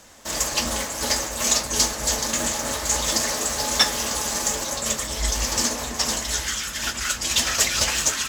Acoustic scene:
kitchen